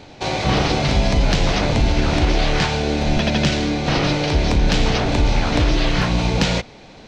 Power Donk II can be used with the first loop. They are both in my 'Loopy Tunes' pack. Equipment Zoom R8, Ibenez Guitar, LTD Bass and I did the Donk with Hydrogen Advanced Drum Software.